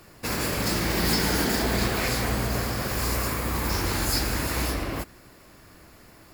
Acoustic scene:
street